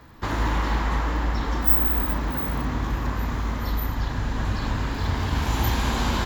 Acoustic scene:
street